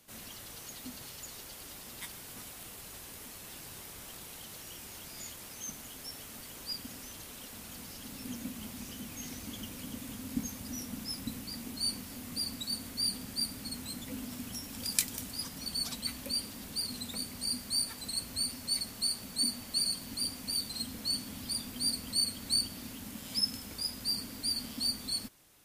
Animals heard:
Rufous Chatterer